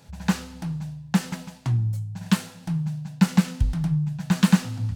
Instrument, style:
drum kit, rock